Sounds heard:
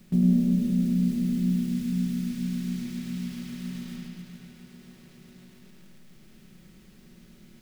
drum, percussion, musical instrument, music